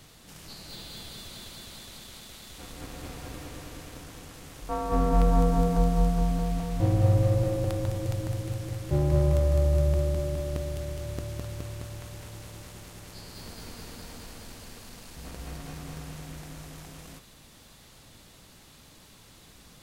Rain & FM
Digital delay for background noise
west coast synthesis for bell and perc sequenced by wogglebug